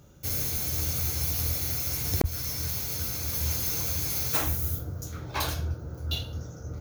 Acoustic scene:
restroom